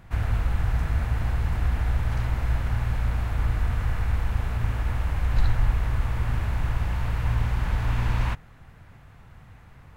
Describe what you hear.
Night Cars
Nighttime car traffic, slight electrical hum in background.